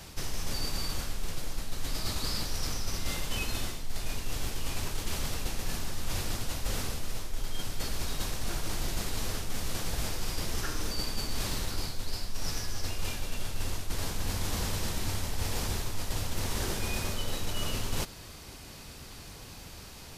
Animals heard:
Black-throated Green Warbler, Hermit Thrush, Northern Parula, Scarlet Tanager